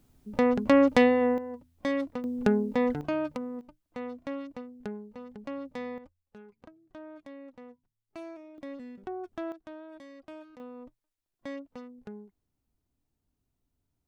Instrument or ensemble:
acoustic guitar